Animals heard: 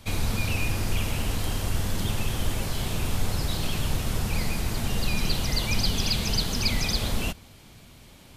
American Robin, Ovenbird, Red-eyed Vireo